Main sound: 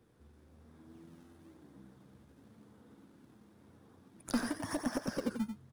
cough